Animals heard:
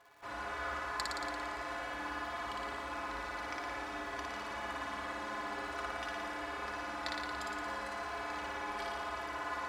American Crow